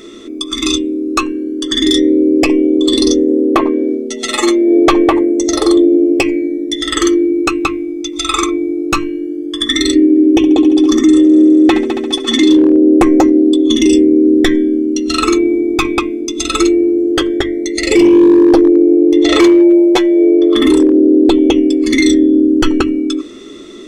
Few tones on african kalimba. Could be used as refrain in a song, for example.
romantic, refrain, sequence